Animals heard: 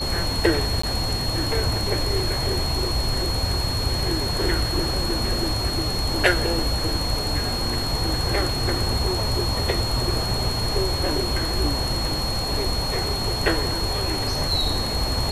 Gray Catbird